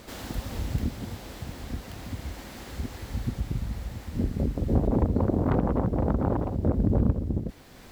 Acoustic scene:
park